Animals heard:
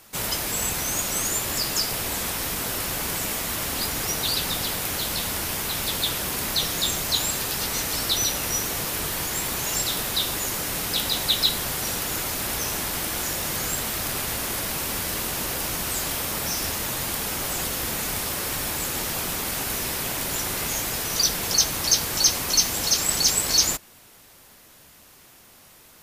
Gray-backed Camaroptera, Red-cheeked Cordonbleu, Scarlet-chested Sunbird